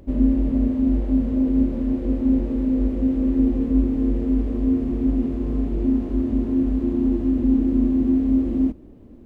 Ambient Wave Single - (8)
As the title applies, a single long ambient sound stretched to oblivion.